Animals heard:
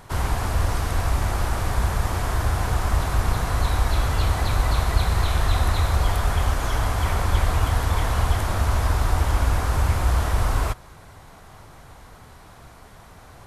Northern Cardinal